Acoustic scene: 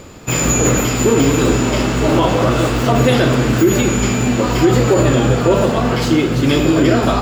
cafe